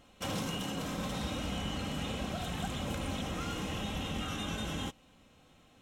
India, Streets of Bangalore City. You hear the usual Indian traffic with buses, cars, tuktuks, pedestrians, some voices, and sometimes wind noise.